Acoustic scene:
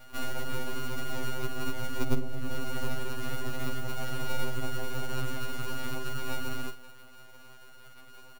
subway station